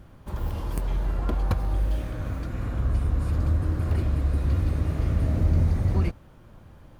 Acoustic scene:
car